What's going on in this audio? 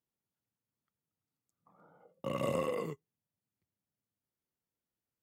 real life burp male human